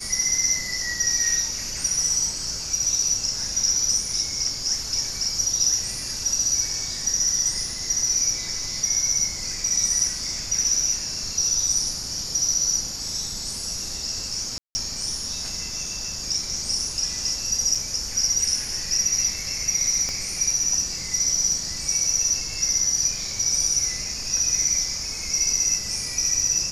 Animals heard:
Black-faced Antthrush, Buff-breasted Wren, Hauxwell's Thrush, Plumbeous Antbird, Screaming Piha, Thrush-like Wren, unidentified bird